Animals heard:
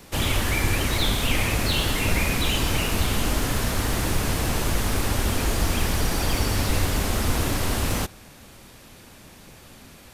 Black-headed Grosbeak, Orange-crowned Warbler